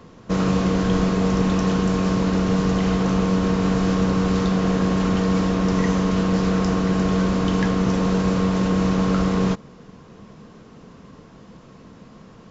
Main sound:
pump